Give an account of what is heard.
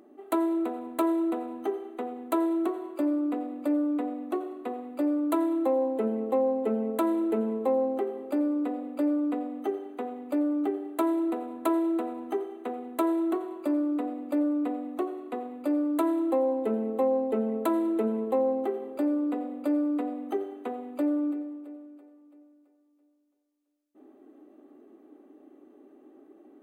Guitar Passage (90 BPM E Minor) with reverb and delay tail
This guitar part was created using a free sound generator and third party effects and processors. This passage would ideally suit breakdowns or build ups in EDM style music.